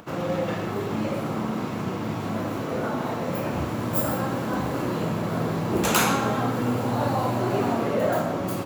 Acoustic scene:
crowded indoor